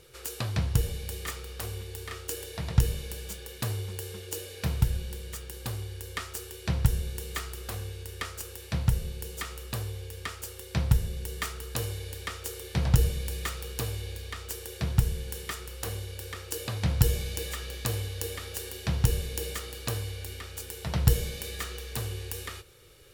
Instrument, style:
drum kit, latin